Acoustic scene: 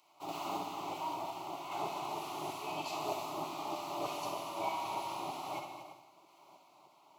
subway